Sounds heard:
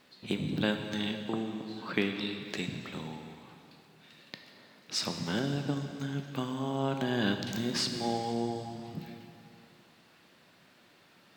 singing, human voice